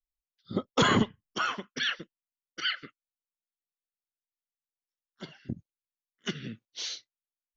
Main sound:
cough